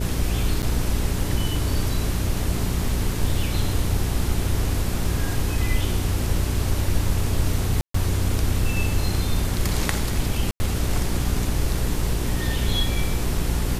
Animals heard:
Hermit Thrush, Red-eyed Vireo